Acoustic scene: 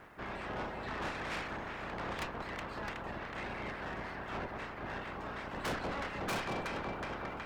restaurant